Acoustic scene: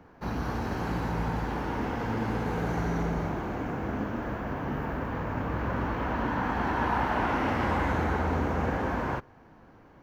street